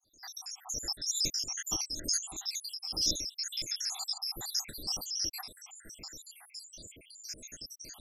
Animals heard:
Chestnut-winged Foliage-gleaner, Russet-backed Oropendola